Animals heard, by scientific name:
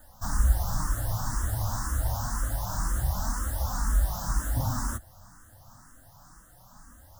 Chorthippus biguttulus